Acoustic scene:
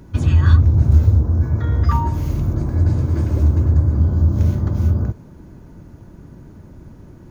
car